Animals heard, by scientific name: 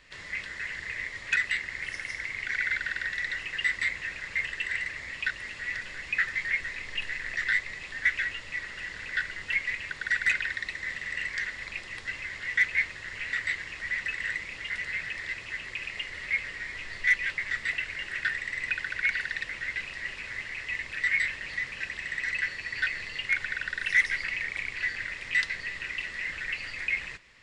Boana bischoffi, Sphaenorhynchus surdus